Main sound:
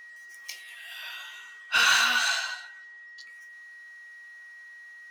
sigh